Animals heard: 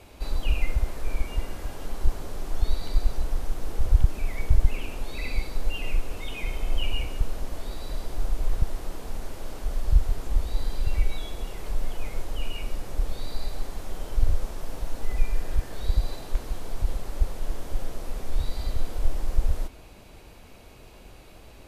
American Robin, Hermit Thrush, Wood Thrush